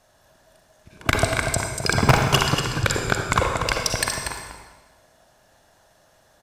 Glass of Ice Cold Soda
I made this noise by swishing my soda glass around. The ice in it made the clinking noise.
Noise, Glass, Soda, Clinking, Liquid